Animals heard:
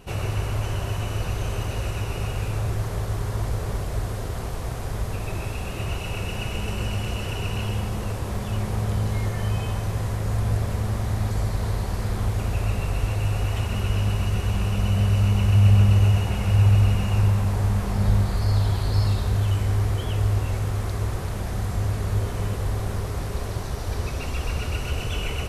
American Robin, Common Yellowthroat, Northern Flicker, Wood Thrush